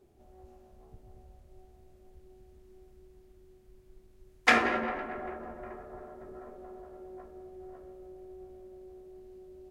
Metal drying frame gong
Banging a drying frame in a bathroom to produce a metallic, "gong-like" sound.